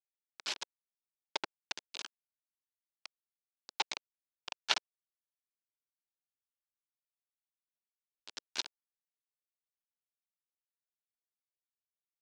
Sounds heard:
door open close, keychain